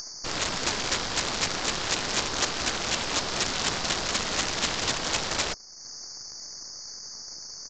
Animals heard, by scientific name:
Anaxipha tinnulenta